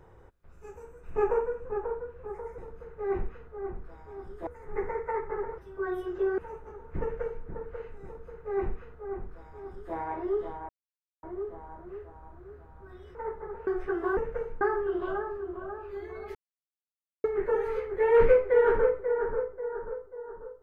Ghost child crying
I recorded my voice and adjusted the pitch to sound like a child. Hopefully it can be useful to someone's project, but unfortunately it's very specific.